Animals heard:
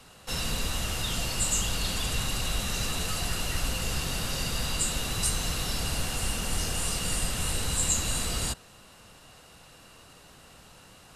Rufous-capped Warbler